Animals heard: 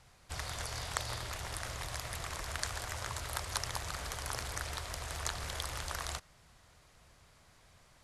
Ovenbird